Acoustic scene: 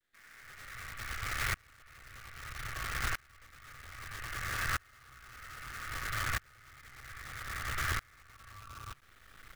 subway station